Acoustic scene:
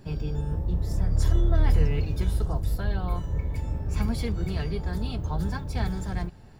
car